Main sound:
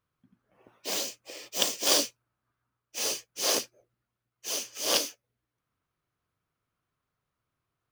sniff